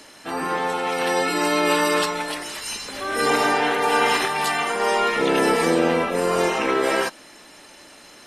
03.06.2010: the Corpus Christi mass and procession in Wilda - one of the smallest district of the city of Poznan in Poland. The mass was in Maryi Krolowej (Mary the Queen) Church near of Wilda Market. The procession was passing through Wierzbiecice, Zupanskiego, Górna Wilda streets. I was there because of my friend Paul who come from UK and he is amazingly interested in local versions of living in Poznan.
more on: